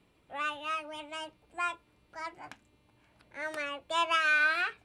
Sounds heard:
speech, human voice